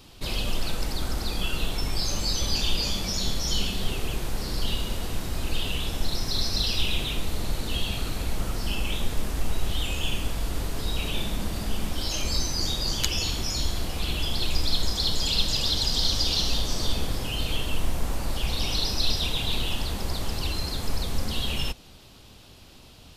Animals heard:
Indigo Bunting, Mourning Warbler, Ovenbird, Pine Warbler, Red-eyed Vireo